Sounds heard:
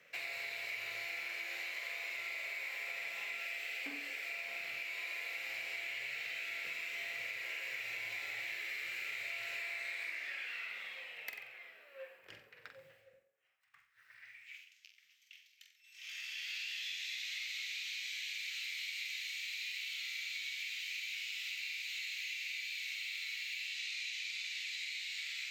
door open close, footsteps, vacuum cleaner